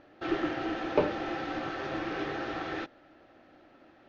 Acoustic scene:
restroom